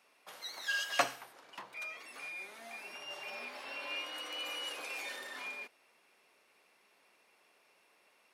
electric forklift hydraulic stretch foil tear
electric, forklift, hydraulic